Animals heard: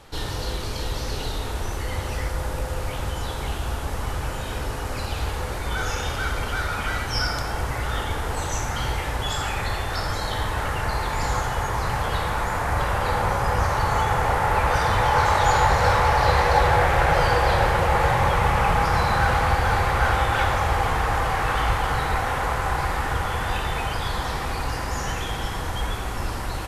American Crow, Gray Catbird, Ovenbird